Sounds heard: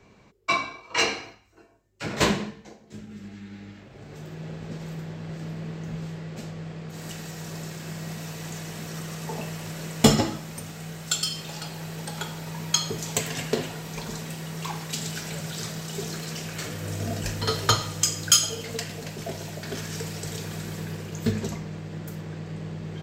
cutlery dishes, footsteps, microwave, running water